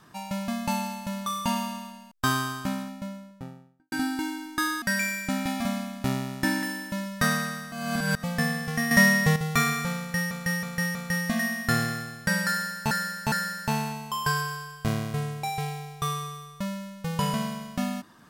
Why don't you just DIE
Created via a neural network, science is great huh.
Chiptune 8 bit song
bits, music, electronic, nes, 8-bits, mario, electro, chiptune, beat, techno, loop, 8, house, eight, track, rhytm, bass, song, bit, bassy, sega, rhythmic, gabba, 8-bit